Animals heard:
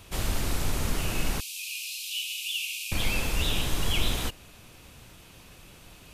American Robin, Scarlet Tanager